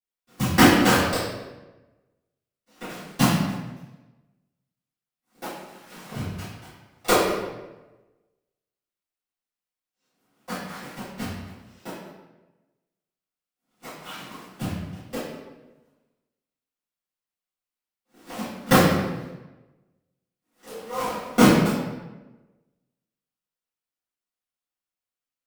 laptop throw against wall thud slam roomy various